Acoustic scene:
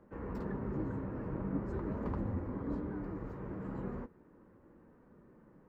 car